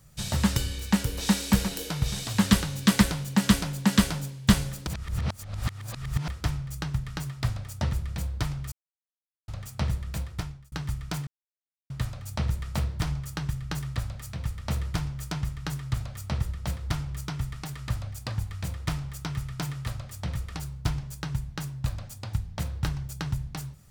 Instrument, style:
drum kit, latin